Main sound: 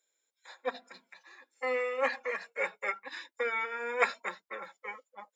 sigh